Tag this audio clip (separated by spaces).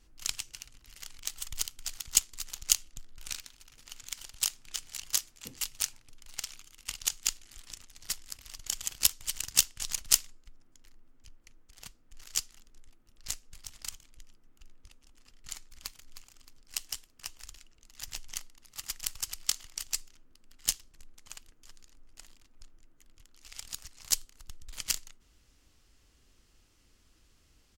Rubiks Rubikscube Cube Crunch Click Puzzel